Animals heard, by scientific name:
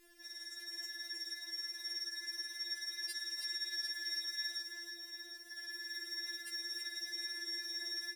Oecanthus californicus